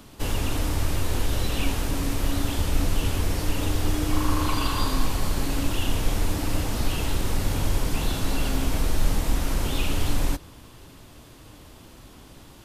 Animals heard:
Black-throated Green Warbler, Hairy Woodpecker, Red-eyed Vireo